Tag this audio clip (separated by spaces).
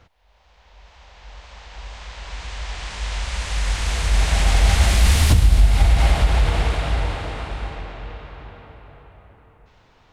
action awesome budget cinema cinematic deep design dope epic film free hit horror impact low low-budget mind-blowing movie orchestral raiser scary sound sub suspense swoosh thrilling trailer whoosh